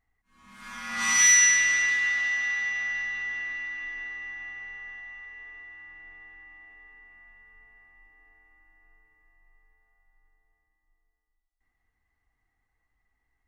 Bowed cymbal recorded with Rode NT 5 Mics in the Studio. Editing with REAPER.
paiste, special, hit, zildjian, cymbals, crash, ride, drums, meinl, china, metal, splash, bowed, bell, sabian, cymbal, percussion, groove, beat, one-shot, sample, drum